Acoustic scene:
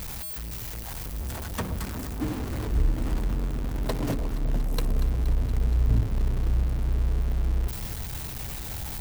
car